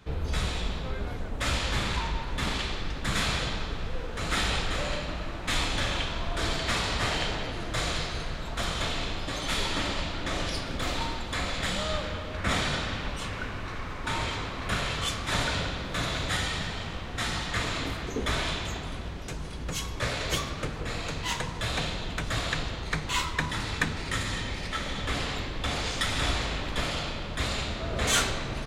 Manc Construction Site 4 MS pre-matrixed
The construction site outside my office window that's been annoying the
hell out of me for the last year, so I thought I would record it!
I recorded this with a figure of eight and a cardioid for MS, but I haven't decoded it yet so I don't know how it turned out!
construction, building, manchester, industrial, external